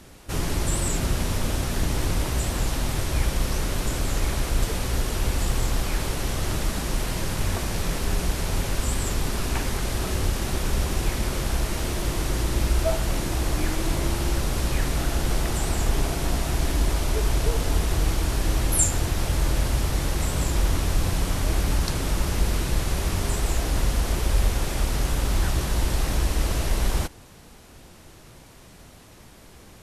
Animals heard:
unidentified bird